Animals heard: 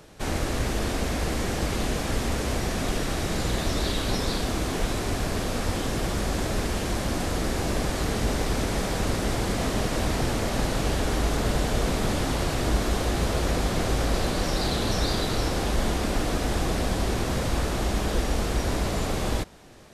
Common Yellowthroat, Red-eyed Vireo, Song Sparrow